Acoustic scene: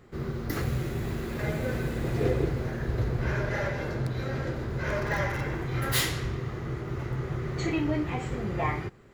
subway